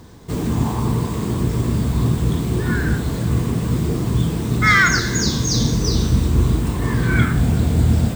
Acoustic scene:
park